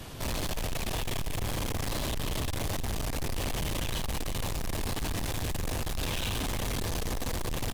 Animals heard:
Blue Jay, Red-eyed Vireo